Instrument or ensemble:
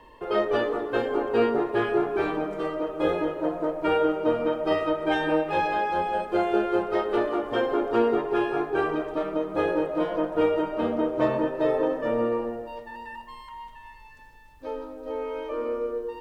wind octet